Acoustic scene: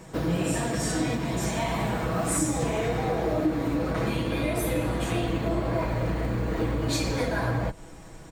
subway station